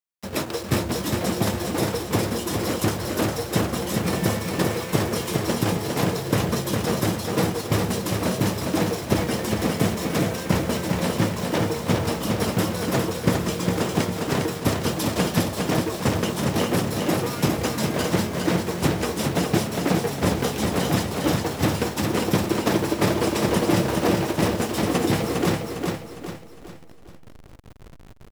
drum circle Tamtams5 Montreal, Canada
Canada, circle, drum, Montreal, Tamtams